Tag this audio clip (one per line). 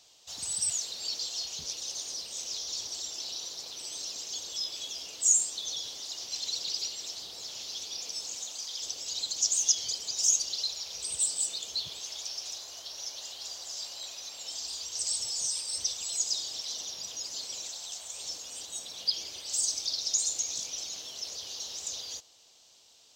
birdsong
bird
nature
birds
forest
ambient
spring
field-recording
many